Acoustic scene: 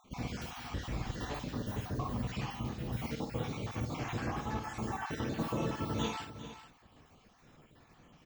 crowded indoor